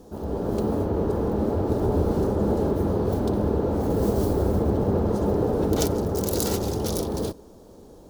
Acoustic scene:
car